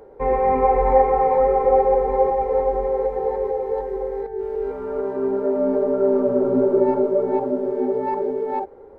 Eerie and/or Creepy Music
An eerie sounding piece of music.
scary, creepy, scoring, weird, sinister, spooky, soundtrack, horror